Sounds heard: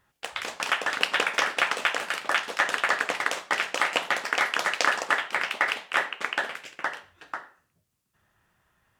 applause, crowd, human group actions